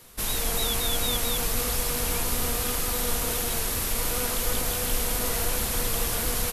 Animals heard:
Warbling White-eye